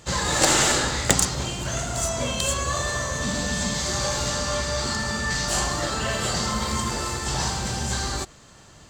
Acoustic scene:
restaurant